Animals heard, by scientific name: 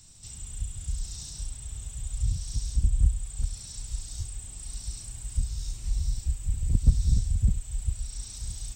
Neotibicen robinsonianus